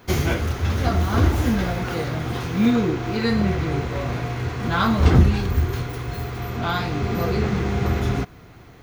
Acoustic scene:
subway